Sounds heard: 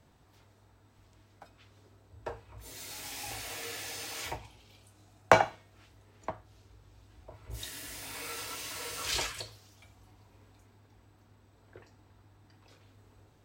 cutlery dishes, running water